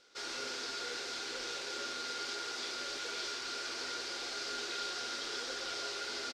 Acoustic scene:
restroom